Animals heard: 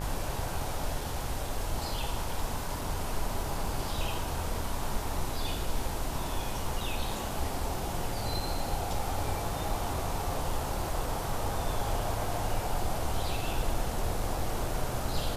Blue Jay, Broad-winged Hawk, Red-eyed Vireo